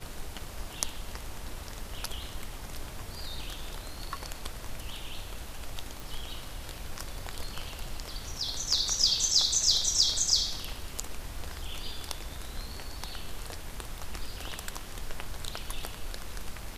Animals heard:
Black-throated Green Warbler, Eastern Wood pewee, Ovenbird, Red-eyed Vireo